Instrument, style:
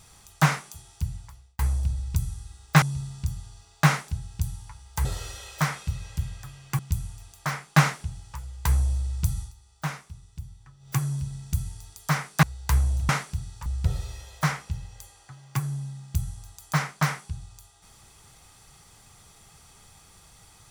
drum kit, soul